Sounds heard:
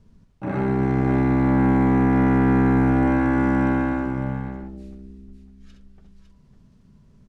bowed string instrument, musical instrument, music